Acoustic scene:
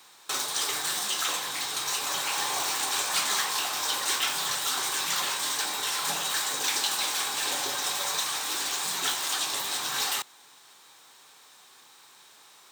restroom